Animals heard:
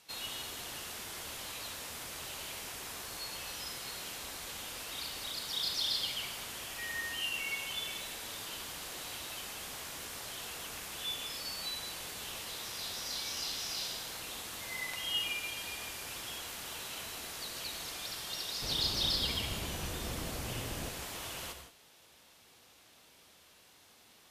Hermit Thrush, Indigo Bunting, Mourning Warbler, Ovenbird